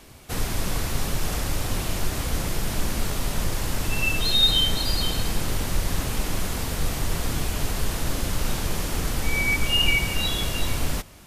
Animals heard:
Hermit Thrush